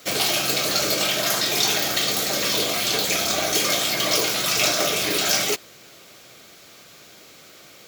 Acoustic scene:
restroom